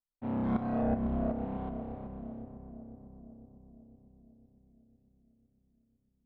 reverb bass 2
a dark and distorted reverb bass hit
bass, bassline, dark, distorted, echo, reverb, wave